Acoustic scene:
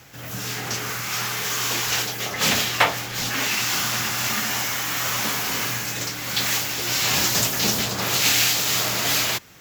restroom